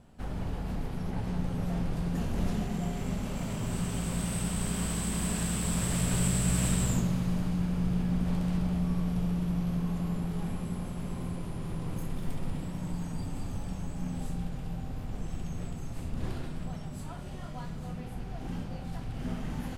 130916 General Paz y Panamericana
field-recording of a bus ride in Buenos Aires, Argentina.